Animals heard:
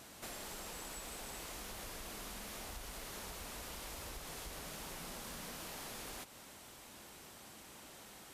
Golden-crowned Kinglet